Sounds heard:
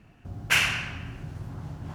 clapping, hands